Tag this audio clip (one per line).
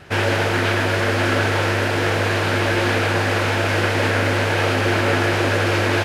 cycle
machine
rinse
soap
wash
washing
washing-machine
water